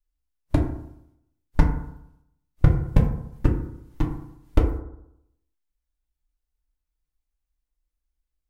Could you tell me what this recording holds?
Pillow Punch
I simply punched my pillow. Tried to take some of the static noise away. Hope it's useful.
fight, hit, kick, Pillow, Punch